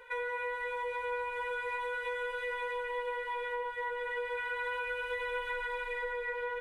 A recording of my friend, Egan, playing the flute that I have edited into a drone